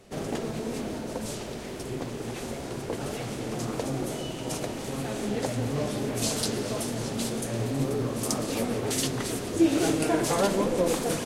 20100402.Gent.Sint Baafskathedraal.02
ambiance inside Saint Bavo Cathedral (Sint Baafskathedraal) in Gent, Belgium. Feet dragging, heel tapping, quiet talk. Olympus LS10 internal mics
cathedral, ambiance